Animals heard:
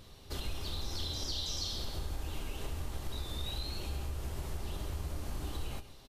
Eastern Wood pewee, Ovenbird, Red-eyed Vireo